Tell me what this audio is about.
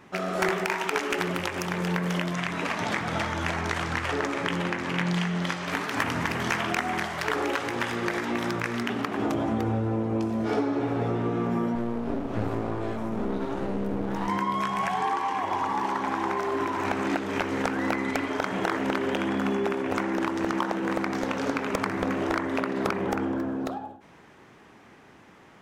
Sessão de filme de suspense filmado em escola pública
Data: 10/jun/2016
Horário: 14:57
Gravado com gravador de mão Sony PX820
Som captado por: Reifra Araújo e Larissa Azevedo
Este som faz parte do Mapa Sonoro de Cachoeira
Thriller session filmed in public school at Cachoeira City
Date: Jun/10/2016
Time: 2:57 P.M.
Recorded with handy recorder Sony PX820
Sound recorded by: Reifra Araújo and Larissa Azevedo
This sound is part of the Sound Map de Cachoeira
cine-club, cine-clube, cinema, film, horror, movie, o, people, sess, session, suspense, thriller, universidade, university